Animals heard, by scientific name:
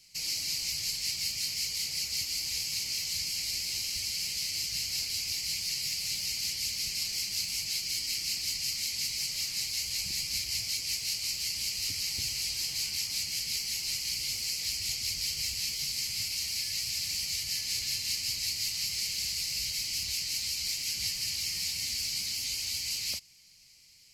Cicada orni